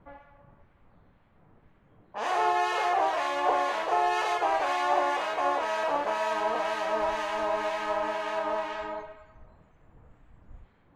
Hunting horn - Duo
Two hunting horns playing duo in the woods. Exterior recording - Mono.
Recorded in 2003.
Hunting, hunt, music, horn